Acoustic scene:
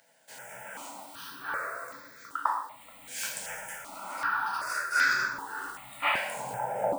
elevator